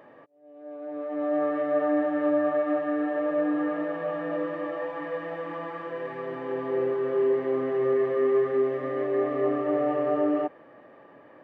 a little and very simple music that represents a event, achieve or discovery
achieve, discovery